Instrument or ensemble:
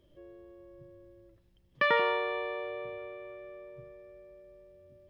electric guitar